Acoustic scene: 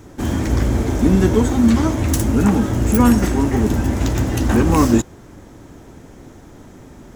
crowded indoor